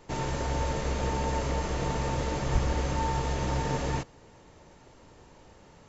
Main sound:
fan